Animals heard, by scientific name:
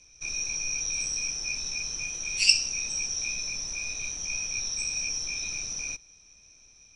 Dendropsophus minutus